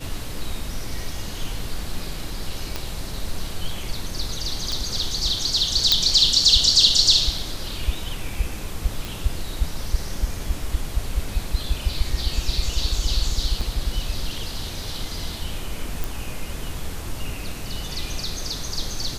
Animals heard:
American Robin, Black-throated Blue Warbler, Ovenbird, Red-eyed Vireo, Ruffed Grouse, Wood Thrush